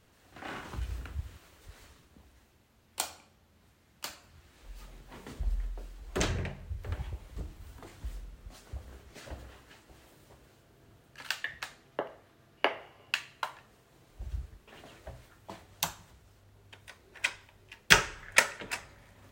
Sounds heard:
door open close, footsteps, light switch